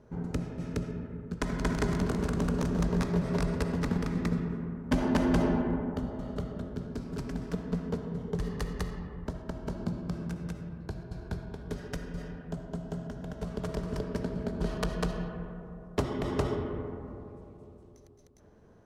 An ominous drum beat - the Goblin Tribe.
beating, drums, music, tribal